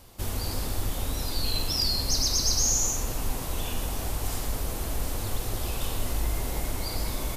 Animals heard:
Black-throated Blue Warbler, Eastern Wood pewee, Pileated Woodpecker, Red-eyed Vireo